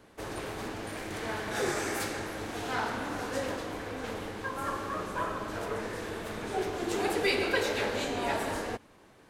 Stairs & hallway ambience - theatre "School of dramatic art", Moscow Jul 16 XY mics
Stairs & hallway ambience at the theatre "School of dramatic art", Moscow Jul 16, Roland R-26's XY mics.
People talking, walking, distant voices, reverb, ventilation buzz.
ambience, atmosphere, background, buzz, crowd, field-recording, hallway, Moscow, people, Russia, Russian, stairs, talking, theatre, ventilation, voices